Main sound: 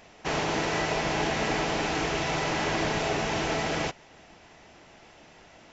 fan